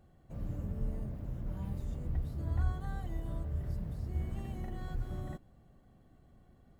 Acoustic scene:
car